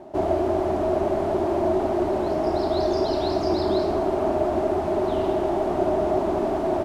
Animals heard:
Common Yellowthroat, Red-eyed Vireo